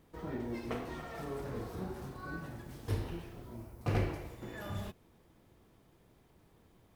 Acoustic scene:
elevator